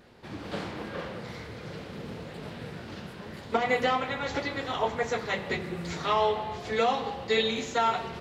SEA 1 Germany, Frankfurt, Airport, Terminal 2, Atmo (binaural)
Ambience at Airport Frankfurt/Main, Germany, Terminal 2
People talking, Announcement at 47s
binaural recording
Date / Time: 2016, Dec. 28 / 13h56m
walla, people, binaural